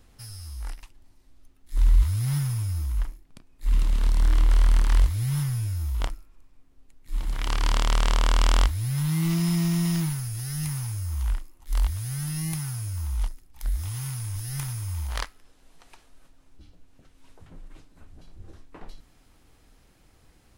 mini whisk fx
some foley of an electric hand held whisk-lots of close blade whirring and movement
electric, rotor, whirr, whisk, fan, handheld, blades